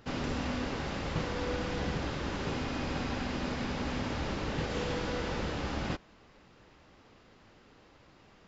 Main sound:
slide rail